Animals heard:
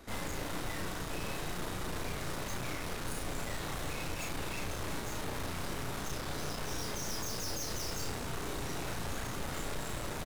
Slate-throated Redstart, Yellow-backed Oriole